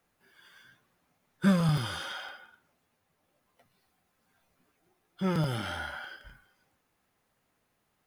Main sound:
sigh